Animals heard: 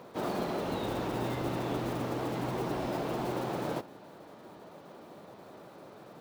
Red-winged Blackbird